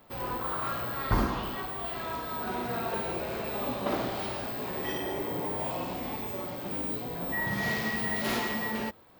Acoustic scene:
cafe